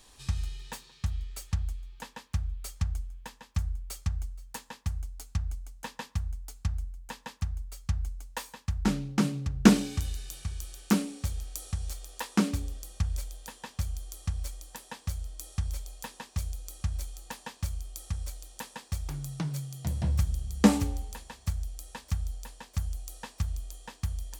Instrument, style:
drum kit, afrobeat